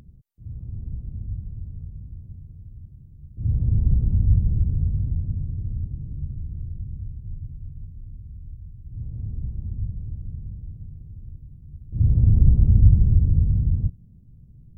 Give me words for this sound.
distant explosions coming in and fade out
agression, ambient, army, artillery, attack, bang, bomb, boom, cannon, canon, coming, conflict, defense, distant, drone, explode, explosion, explosive, gun, hit, horror, impact, military, projectile, scifi, shot, war, weird